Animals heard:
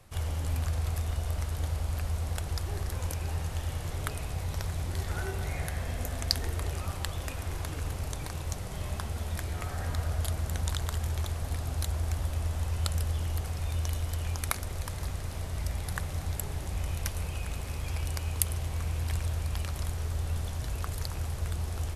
American Robin